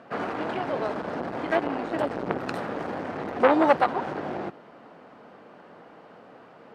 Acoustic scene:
residential area